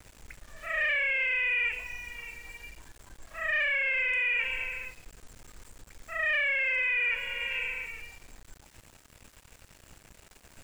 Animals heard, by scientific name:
Leptodactylus podicipinus, Physalaemus albonotatus